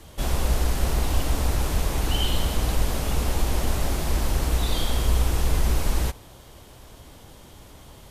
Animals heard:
Blue-headed Vireo